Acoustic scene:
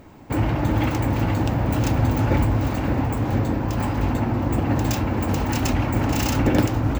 bus